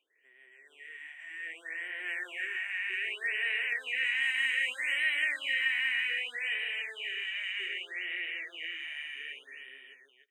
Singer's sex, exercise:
male, scales